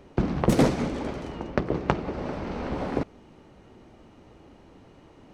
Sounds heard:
fireworks, explosion